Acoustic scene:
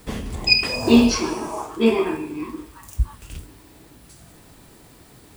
elevator